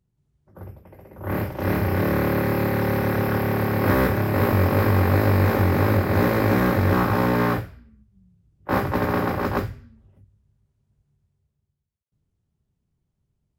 iPhone 12 recording (stereo sound extracted from video) of somebody using a drill on the other side of a not very thick wall.